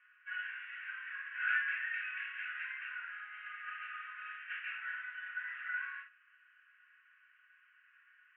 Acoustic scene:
cafe